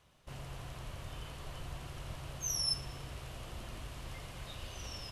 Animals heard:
Red-winged Blackbird